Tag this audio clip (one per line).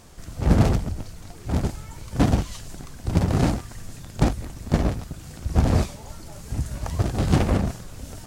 field
recording